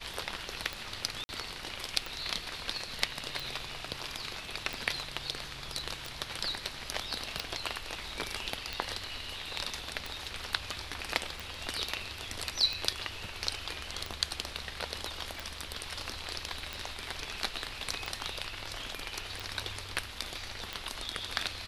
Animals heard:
Omao, Red-billed Leiothrix, Warbling White-eye